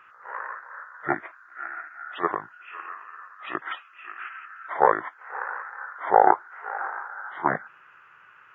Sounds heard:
speech synthesizer, speech, human voice